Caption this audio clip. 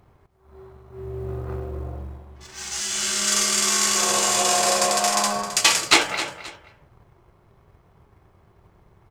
closing-gate
A mysterious, metallic gate sound.
Created from these sounds:
metallic, open, gate